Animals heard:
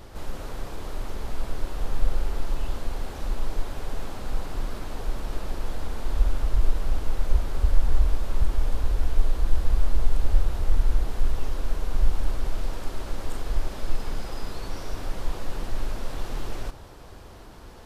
Black-throated Green Warbler